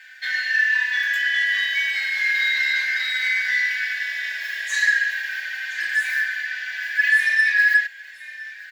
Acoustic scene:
subway station